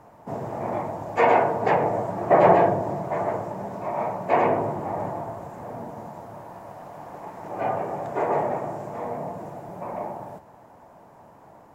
GGB A0224 tower NEW T03
Contact mic recording of the Golden Gate Bridge in San Francisco, CA, USA from the west surface of the east leg of the north tower (Take 03). Recorded October 18, 2009 using a Sony PCM-D50 recorder with Schertler DYN-E-SET wired mic.
steel-plate, cable, microphone, contact-mic, contact-microphone, Schertler, metal, bridge, wikiGong, contact, field-recording, Golden-Gate-Bridge, steel, DYN-E-SET, Sony-PCM-D50